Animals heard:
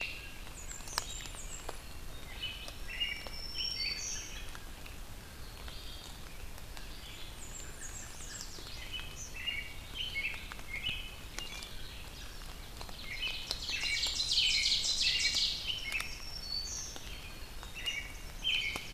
American Robin, Black-capped Chickadee, Black-throated Green Warbler, Blackburnian Warbler, Eastern Kingbird, Ovenbird, Red-eyed Vireo, Yellow Warbler